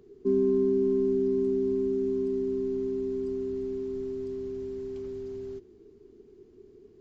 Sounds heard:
mallet percussion, percussion, musical instrument, music